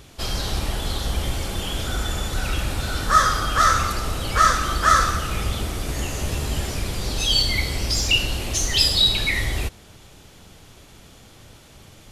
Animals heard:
American Crow, Gray Catbird